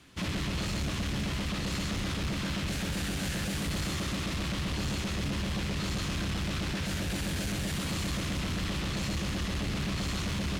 death grind
track, heavy